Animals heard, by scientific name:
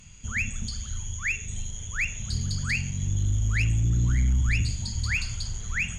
Dendropsophus nanus, Leptodactylus fuscus